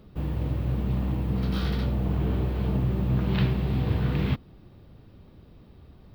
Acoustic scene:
elevator